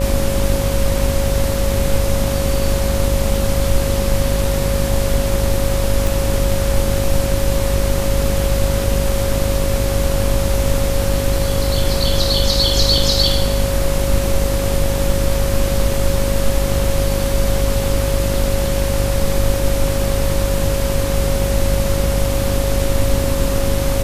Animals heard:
Black-throated Green Warbler, Ovenbird